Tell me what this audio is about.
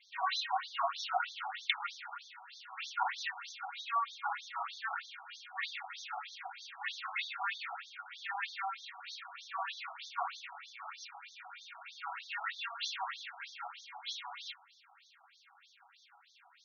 barbershop ambiance-1
What it sounds like in your barbershop when there are several customers getting their hair cut. Listen in and hear snippets of their conversations.